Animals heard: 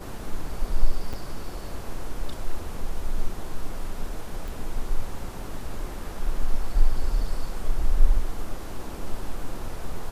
Dark-eyed Junco